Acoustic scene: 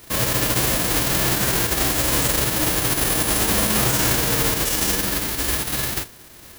elevator